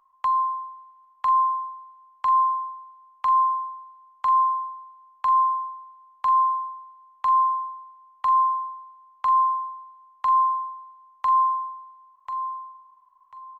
3min bell sound count
it is same repeatdly sound when 3min
bells, long, countdown, count, 3min